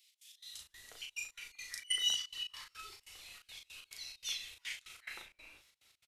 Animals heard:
Hawaii Amakihi, Iiwi